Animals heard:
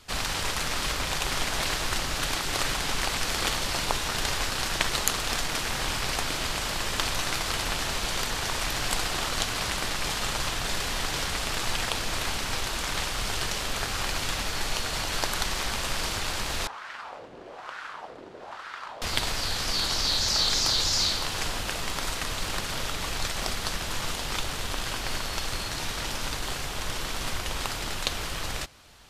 Black-throated Green Warbler, Ovenbird